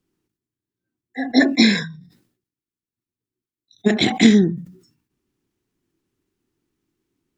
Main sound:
throat clearing